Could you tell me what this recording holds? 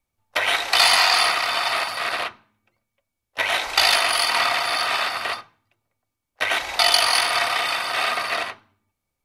Angle grinder - Fein 230mm - Stop 4 time
Fein angle grinder 230mm (electric) turned on and pushed four times against steel.
4bar, 80bpm, crafts, fein, grind, industrial, labor, loop, machine, metalwork, motor, tools, work